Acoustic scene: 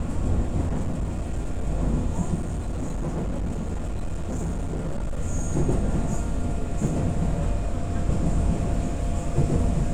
subway